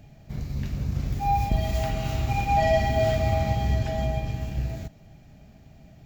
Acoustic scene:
elevator